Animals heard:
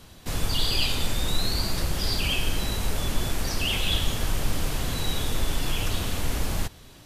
Black-capped Chickadee, Eastern Wood pewee, Red-eyed Vireo